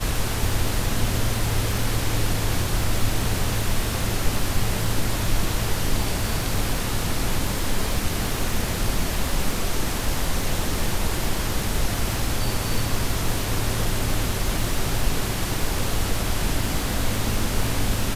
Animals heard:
Black-throated Green Warbler